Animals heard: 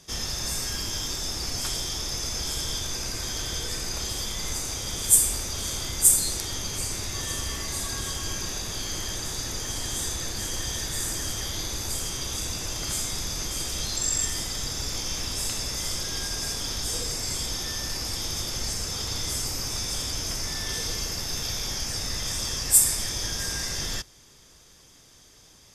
Amazonian Motmot, Amazonian Pygmy-Owl, Buff-throated Woodcreeper